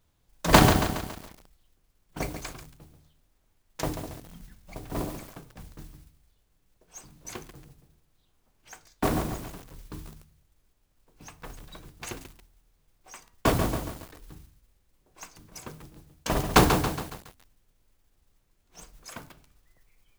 wood shutter inner door with antique handle lock open close shut hit frame rattle and handle turn squeaks end various on offmic int perspective
wood, close, antique, shutter, lock, handle, door, squeak, open